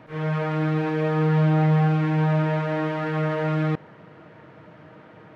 06-synSTRINGS90s-¬SW
synth string ensemble multisample in 4ths made on reason (2.5)
d, 1, multisample, synth, strings